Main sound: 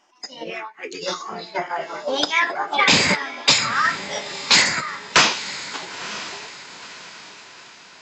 cough